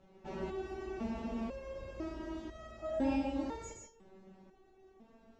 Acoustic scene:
subway